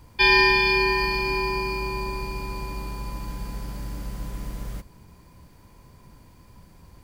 Heatsink Large - 13 - Audio - Audio 13
Various samples of a large and small heatsink being hit. Some computer noise and appended silences (due to a batch export).
bell, heatsink, hit, ring